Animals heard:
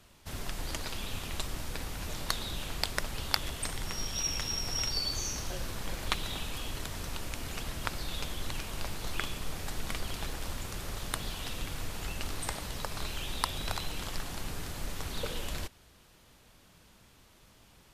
Black-throated Green Warbler, Eastern Wood pewee, Red-eyed Vireo